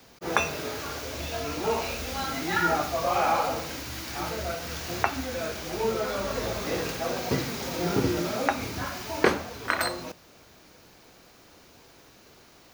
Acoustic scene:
restaurant